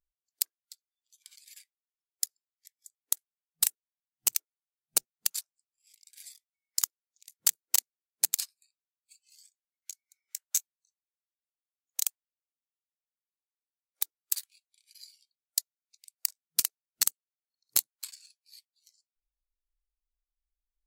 Pair of handcuffs being open, closed, and fiddled with.
handcuffing, cuffs